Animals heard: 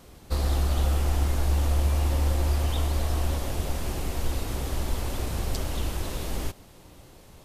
Black-throated Blue Warbler, Red-eyed Vireo